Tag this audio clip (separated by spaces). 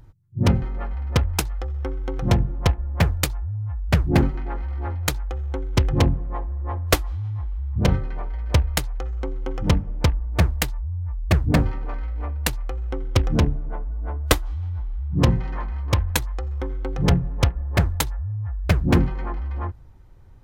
130bpm 2652 bass bassloop beat delay drum drumloop filter loop lowpass minimal percussion reverb subbass synthesizer techno wobble